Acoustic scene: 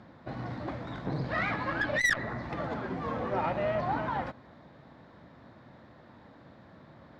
park